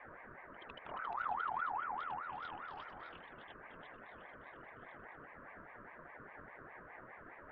Galactic Fracture FX
Weird sound using Camel Audio Alchemy's granulizer
Sci-Fi, Space, Weird